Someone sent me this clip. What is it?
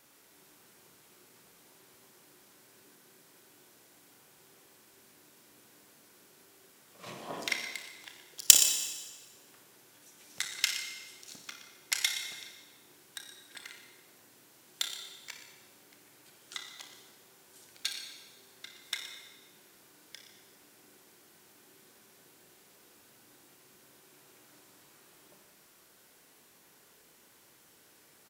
Picking Up Flashlight
The sound of someone picking up, and switching on an old metal flashlight.
light, picking, torch